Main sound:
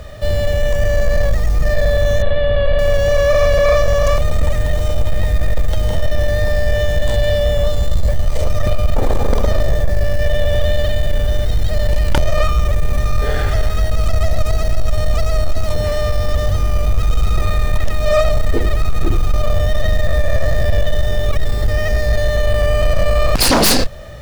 mosquito